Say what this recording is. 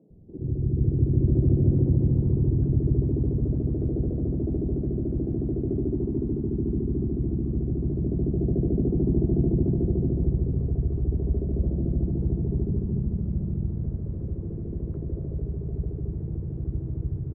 Chinook High
A stereo field recording of a Royal Air Force Boeing CH-47 Chinook flying at about 3,000 feet and about 1 kilometre away. Zoom H2 rear on-board mics.
air-force, chinook, field-recording, helicopter, high, military, royal-air-force, stereo, xy